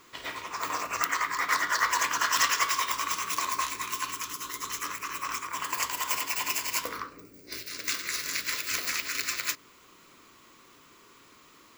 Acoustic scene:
restroom